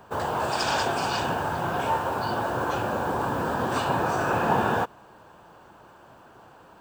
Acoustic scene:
residential area